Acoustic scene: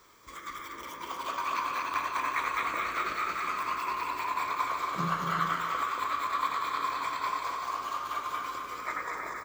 restroom